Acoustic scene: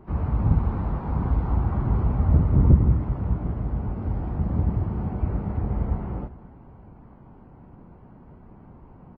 street